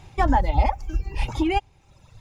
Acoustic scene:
car